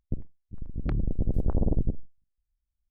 fart100bpm
it is fit to electro and minimal tracks
dark, deep, digital, electronic, experimental, fx, horror, noise, sample, sound-effect, space